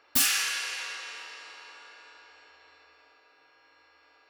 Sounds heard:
hi-hat, cymbal, percussion, musical instrument, music